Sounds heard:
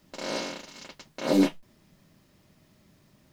fart